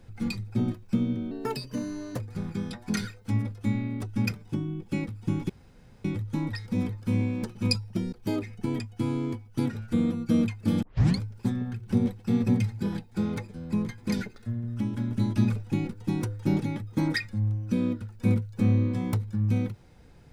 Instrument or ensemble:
acoustic guitar